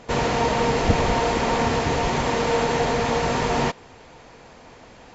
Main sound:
fan